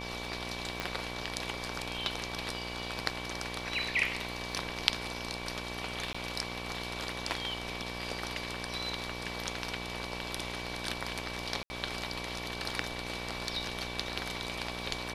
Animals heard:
Omao, Warbling White-eye